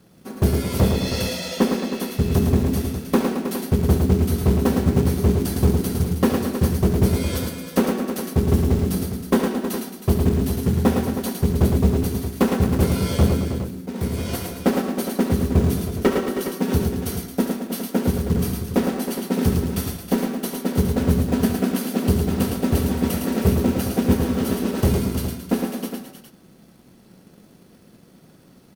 This is a low quality recording from a Panasonic DVX camcorder microphone. This is a recording of random drum beats.
Because of the low quality recording, I have not separated any of the beats, and have faded one into the other.
The drum shells are Spaun, and the cymbals are a mixture of Zildjian and Paiste.
percussion, drummer, loop, percussion-loop